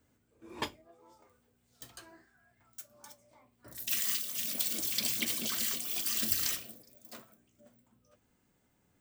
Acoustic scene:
kitchen